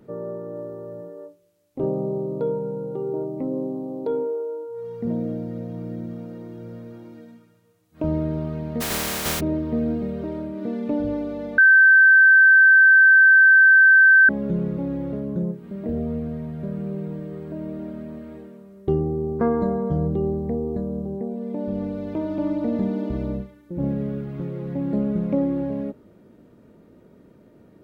Melodic wistful tune with a romantic feel. Intro or theme music or interlude.
Dance, Love, Film, melodic, Wistful, Romantic, Theme, Movie, Waltz, Interlude, Transition